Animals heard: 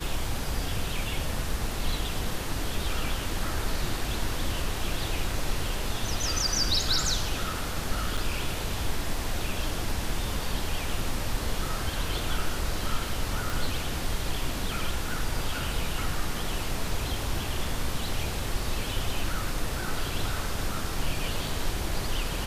American Crow, Chestnut-sided Warbler, Red-eyed Vireo